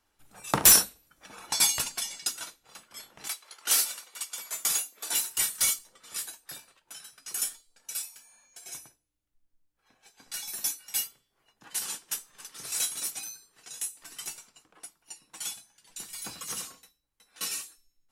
Tool Box
Metal sounds from searching tools in a toolbox. Recorded with Zoom H4N.